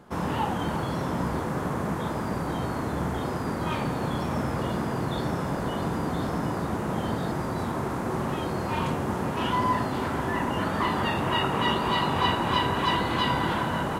the sounds of seagulls in the city
birds, city, gulls, morning, nature, noise